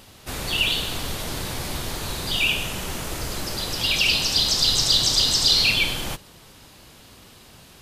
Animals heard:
Ovenbird, Red-eyed Vireo